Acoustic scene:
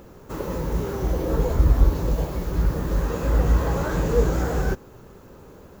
residential area